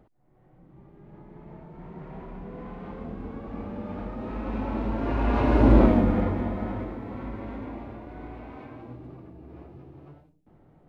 Abstract Spaceship, Flyby, Ascending, A
Audio from my new sound effects library - "Abstract Spaceships" - with various spaceship sounds created without using jet plane recordings. Several metal tins were scraped with a violin bow, combined together, and pitch shifted to create this ascending spacecraft sound.
An example of how you might credit is by putting this in the description/credits:
The sound was recorded using a "H6 (XY) Zoom recorder" on 27th January 2018.
spaceships, futuristic, spaceship, sci-fi, space, flyby, ascending, abstract, Scifi